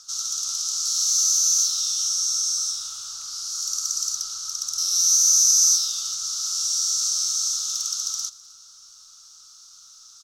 Male Cicada Close Up Mating Calls with Chorus in Background
Field recording of male cicada mating song recorded at Keystone State Park in Pennsylvania, USA in June 2019.